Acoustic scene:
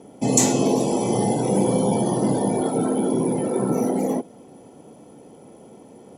elevator